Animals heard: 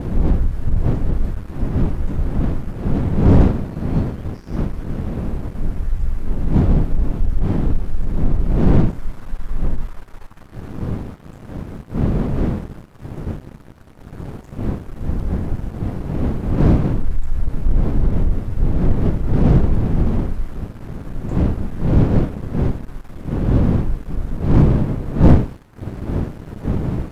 Black-throated Green Warbler